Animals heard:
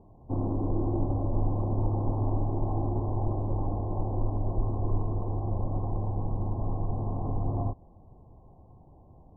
Yellow-whiskered Greenbul